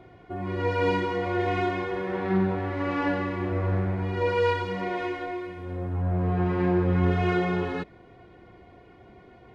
emotional strings
Small bit of music created for RPG styled games. Created with a syntheziser and recorded with MagiX studio.
home, orchestral, strings